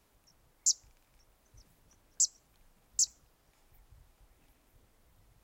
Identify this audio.
20060628.bird.scrub.02
chirps (foreground) of an unknown bird, along with other species in background. Recorded in Mediterranean scrub with Sennheiser ME66 > Shure FP24 > iRiver H120 (rockbox). EDIT: the chirps are obviously from a Fan-tailed Warbler, Cisticola juncidis
donana, Cisticola-juncidis, quail, field-recording, scrub, fan-tailed-warbler, summer, warblers, birds, nature